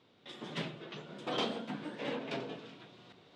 elevator opening
Dover Impulse traction elevator
Recorded in 2012 with an iPhone 4S
opening, open, doors, door, elevator